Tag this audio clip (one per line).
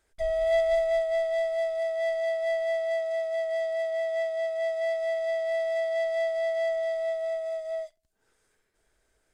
e2
pan
pipe